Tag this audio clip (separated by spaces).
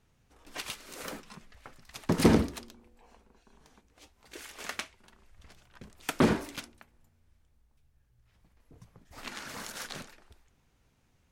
boxes cardboard down pickup put